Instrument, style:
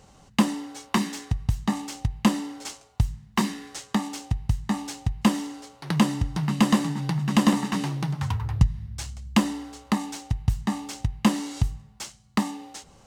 drum kit, funk